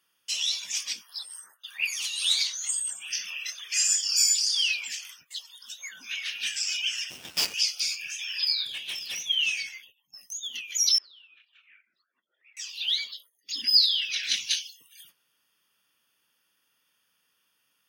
Birds Forest Nature
Birds, Nature, Forest